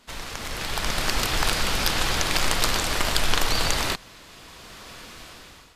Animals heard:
Eastern Wood pewee